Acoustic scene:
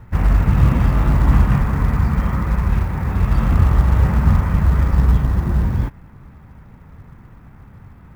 residential area